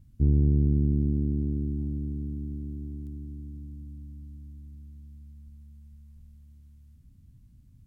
The first eight notes are on the low A, the next four sets of five notes each from the D G C and F strings, and the rest on the high Bb string. If these are useful to you, or if I decide I need to, I will record a set with a growly tone and vibrato.
contrabass, electric-fretless-bass